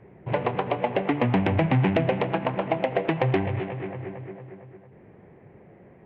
ARP D - var 8
ARPS D - I took a self created sound from the Virtual Korg MS20 VSTi within Cubase, played some chords on a track and used the build in arpeggiator of Cubase 5 to create a nice arpeggio. I used several distortion, delay, reverb and phaser effects to create 9 variations. 8 bar loop with an added 9th and 10th bar for the tail at 4/4 120 BPM. Enjoy!
120bpm, arpeggio, bass, harmonic, melodic, sequence, synth